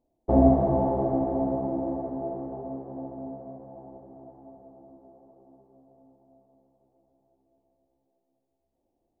BIG-REVERB-WARHORN
I edited a really simple sound of a horn, and added pitch FX and reverb. Here comes the cavalry!
video-game, yell, war-horn, trombone, battle, warcry, call, champion, horn, warhorn, ambience, war